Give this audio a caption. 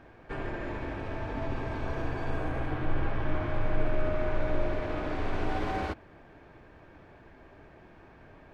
All Dark
Ambient file for something that makes you uneasy, on edge.
There's something around or near you that might cause a problem. It's something you can't put your finger on but the general weirdness of where you're at gives you the willies.
Audacity, MacBook Pro
alien, background, bizarre, dark, design, foreign, isolation, singing, unfamiliar